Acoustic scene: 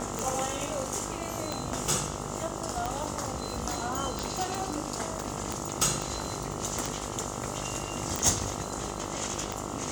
subway station